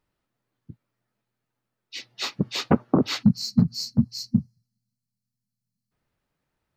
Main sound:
sniff